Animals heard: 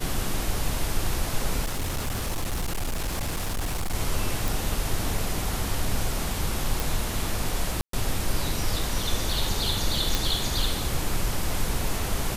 Black-throated Blue Warbler, Ovenbird